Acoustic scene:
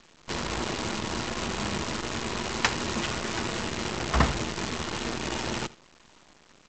kitchen